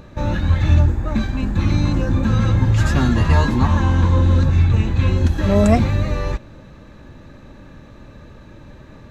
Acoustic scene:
car